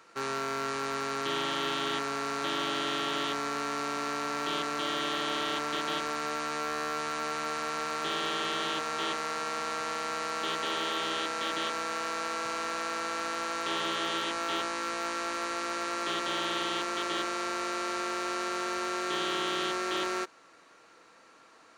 small, short sounds that can be used for composing...anything